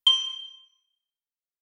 anvil-short
An anvil/metal on metal sound created by resampling and adding lots of EQ (dynamic and static) and some reverb to Incarnadine's oom 1 sample.
metal, bright, processed, percussion, anvil, industrial, metallic, hard